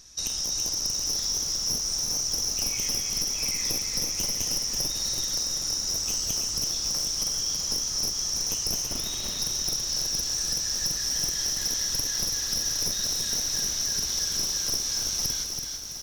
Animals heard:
Buff-throated Woodcreeper, Piratic Flycatcher, unidentified bird